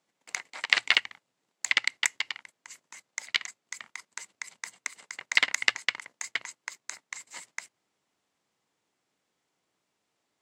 Palette Knife scraping paint from a Palette